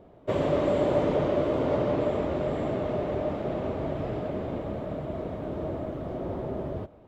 Three recordings of a train leaving an underground station.